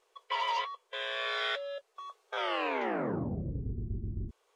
dkustic 081017 01 electronic rf cable tester Remix
electro, diminuendo, electronic, buzz, beep, hum